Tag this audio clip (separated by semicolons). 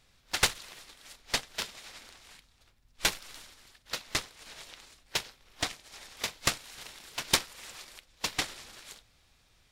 monkey; shaky; steps; branch